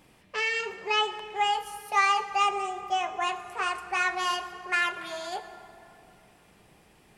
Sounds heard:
speech, human voice